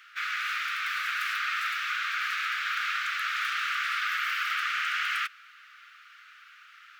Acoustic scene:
subway